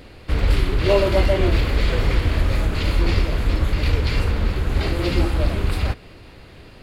18-donetsk-train-station-nigh-freight-train-passing-by-in-distance
In the train station of donetsk a train passes by and then stops in the distance. You can clearly hear it's metal breaks against the metal of the tracks. People are talking in the background.
train, passing, station, donetsk, field-recording, freight